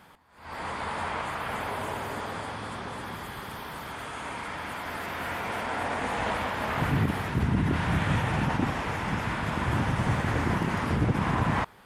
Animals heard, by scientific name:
Myopsalta mackinlayi